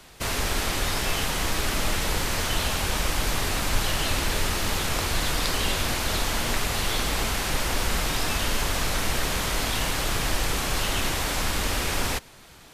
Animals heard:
Red-eyed Vireo